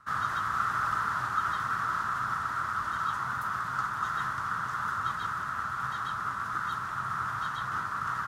recording of a australian backyard with birds chirping in the rain.